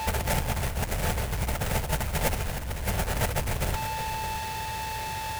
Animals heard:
Eastern Wood pewee